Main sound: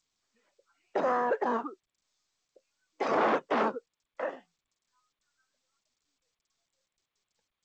cough